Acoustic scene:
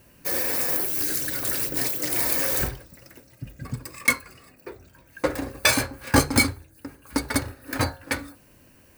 kitchen